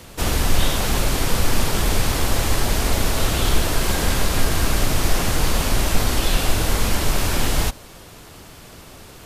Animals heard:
Red-eyed Vireo